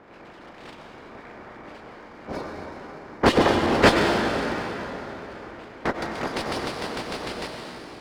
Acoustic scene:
kitchen